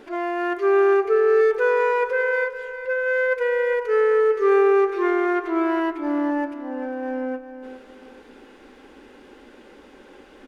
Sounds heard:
wind instrument and woodwind instrument, musical instrument, music